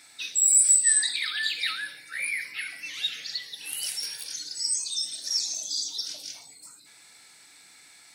Birds singing in the evening forest